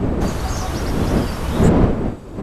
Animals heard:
Rufous-capped Warbler